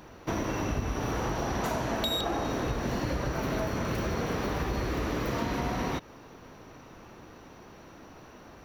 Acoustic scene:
subway station